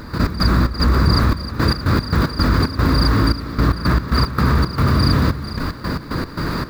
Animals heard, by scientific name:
Gryllus bimaculatus